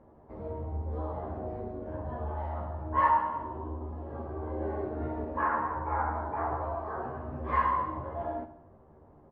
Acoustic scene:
crowded indoor